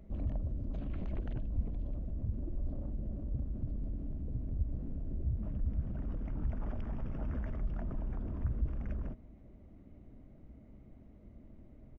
Ambience MonstersBelly 00
A dark and creepy ambience loop sound to be used in horror games. Useful for being trapped inside a giant evil monster, or having a nightmare.
ambience, epic, fantasy, fear, frightening, frightful, game, gamedev, gamedeveloping, games, gaming, horror, indiedev, indiegamedev, rpg, scary, sfx, terrifying, video-game, videogames